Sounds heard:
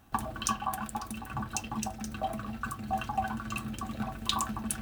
sink (filling or washing), domestic sounds and home sounds